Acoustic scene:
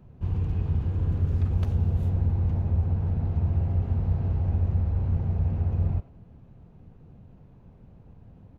car